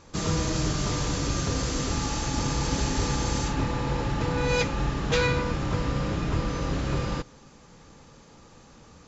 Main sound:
slide rail